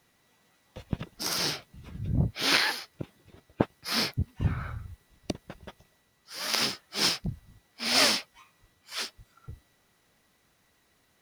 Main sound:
sniff